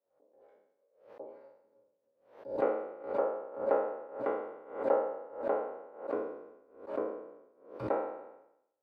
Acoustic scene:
kitchen